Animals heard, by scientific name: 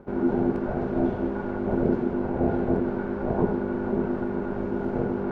Barbitistes ocskayi